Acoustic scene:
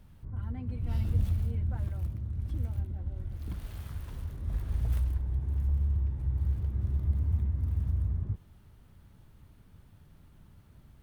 car